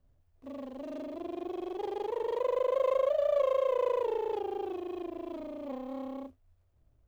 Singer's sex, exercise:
female, scales